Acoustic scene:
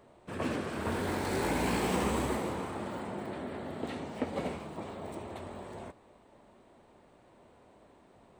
residential area